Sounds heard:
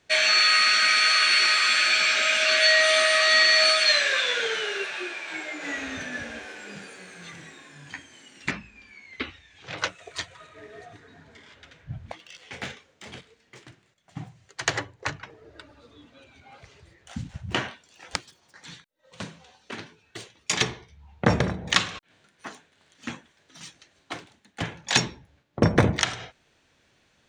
door open close, footsteps, vacuum cleaner, window open close